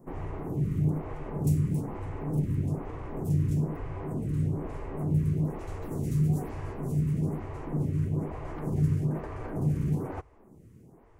Woodman's grocery store ambiance 2
A short but sweet sampling of vents, grocery carts and miscellaneous sounds.
A different grocery store than the one heard in "field recording of a Pick 'n Save grocery store" (12/04/2016).
Recorded 10/03/2015.
air, ambience, ambient, carts, environment, field-recording, grocery, mechanical, metal, produce, repetitive, urban, vents